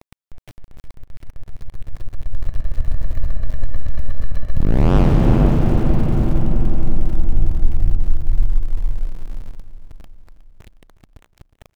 this sound like a weird engineI needed aggressive sounds, so I have experienced various types of distortion on sounds like basses, fx and drones. Just distorsions and screaming feedbacks, filter and reverbs in some cases.
bass, deep, distorsion, electro, feedback, illbient, soundeffect, sub